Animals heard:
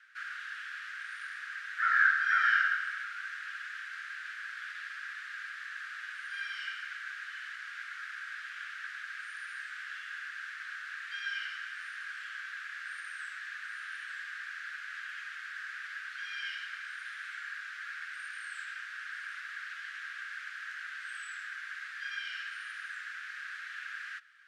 American Crow, American Robin, Blue Jay, unidentified bird